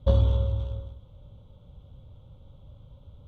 STAB 041 mastered 16 bit
An electronic effect sound, could be used as synthetic drum sound. Created with Metaphysical Function from Native
Instruments. Further edited using Cubase SX and mastered using Wavelab.
electronic, effect, percussion